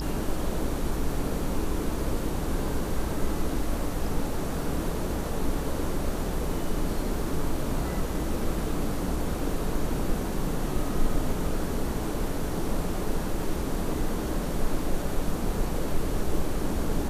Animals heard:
Hermit Thrush